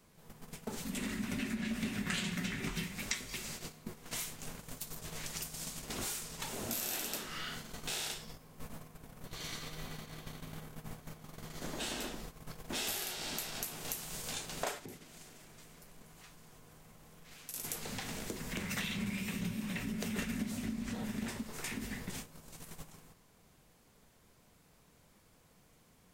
rolling office chair sitting standing up rolling again
Rolling office chair on tiles sitting in chair moving in chair squeeky chair rolling chair again.
furniture, Office, rolling, chair, squeeky, sitting